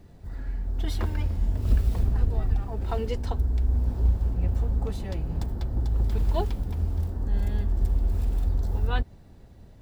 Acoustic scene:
car